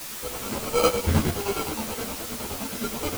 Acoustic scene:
crowded indoor